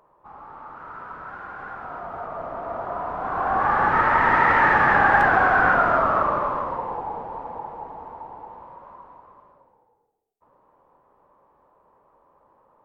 gust-mono
This is simply a mono version of Tony-B-kksm's "Gust of Wind, Moving Left to Right".
gust, storm, wind